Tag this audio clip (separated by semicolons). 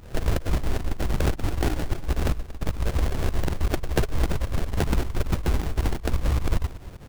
hydrophone-recording; stream; water